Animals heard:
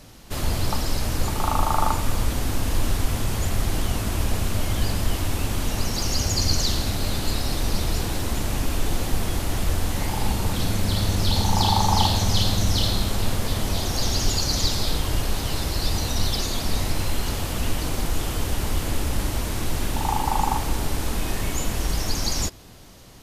Black-throated Blue Warbler, Chestnut-sided Warbler, Hairy Woodpecker, Ovenbird